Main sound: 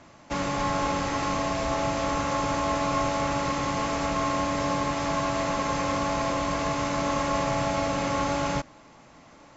fan